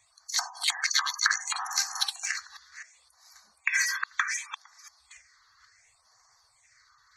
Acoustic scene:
kitchen